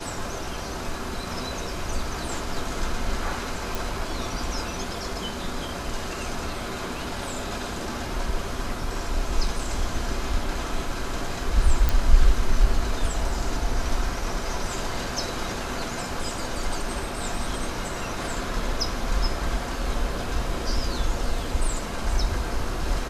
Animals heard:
unidentified bird